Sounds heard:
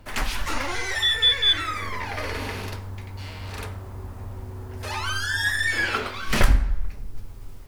squeak, slam, alarm, wood, door, domestic sounds and home sounds